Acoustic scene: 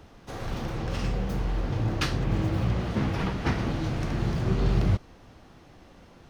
bus